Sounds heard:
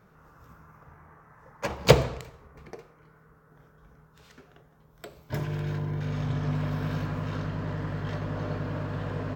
microwave